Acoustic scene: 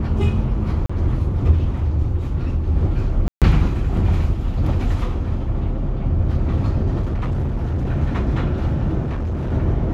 bus